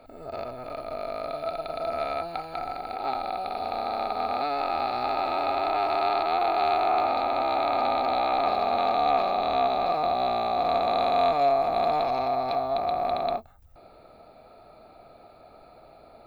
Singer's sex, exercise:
male, scales